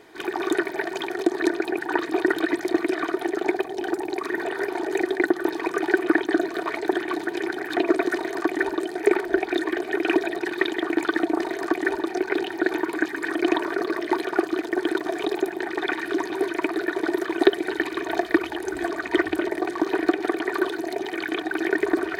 Water trickling beneath a field of boulders.